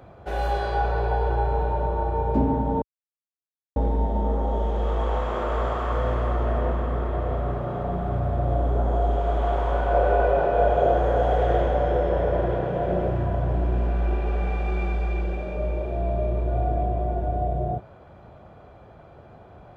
Dark Ambient Music
Post apocalyptic sound background ambiance music.
airy, ambiance, apocalyptic, background, dark, eerie, game, horror, post, synth